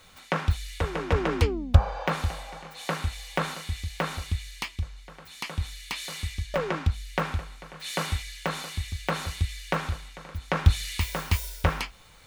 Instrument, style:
drum kit, afrobeat